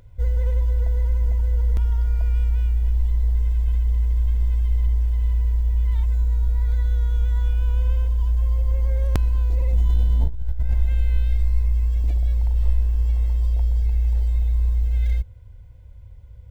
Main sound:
mosquito